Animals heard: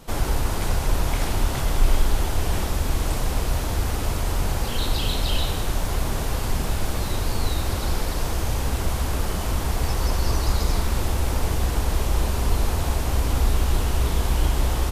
Black-throated Blue Warbler, Chestnut-sided Warbler, Mourning Warbler